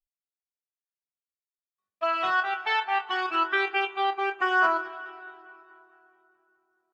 DW 140 E MEL PHRASE 2
DuB HiM Jungle onedrop rasta Rasta reggae Reggae roots Roots
DuB, HiM, Jungle, onedrop, rasta, reggae, roots